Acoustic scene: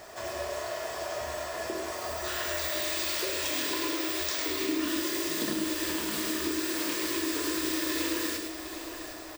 restroom